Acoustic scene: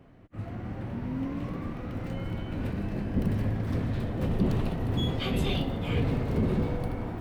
bus